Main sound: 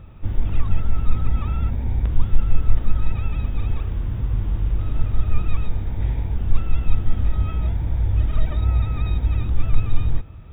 mosquito